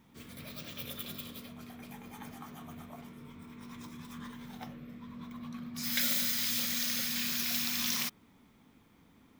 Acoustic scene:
restroom